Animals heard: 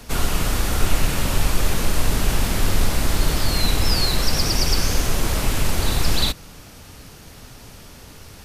Black-throated Blue Warbler, Ovenbird